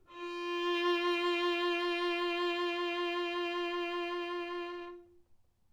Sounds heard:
bowed string instrument, musical instrument, music